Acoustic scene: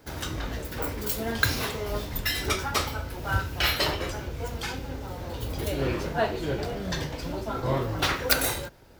restaurant